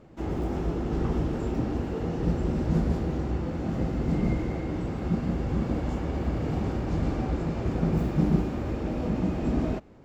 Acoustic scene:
subway